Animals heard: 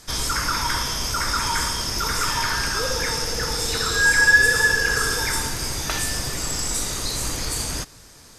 Amazonian Motmot, Cinereous Tinamou, Little Tinamou, Thrush-like Wren